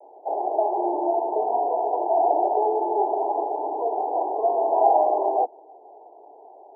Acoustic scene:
subway